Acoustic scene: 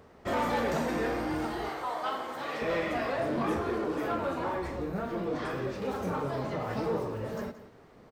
crowded indoor